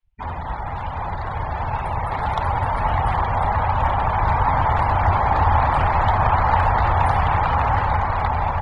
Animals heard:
unidentified bird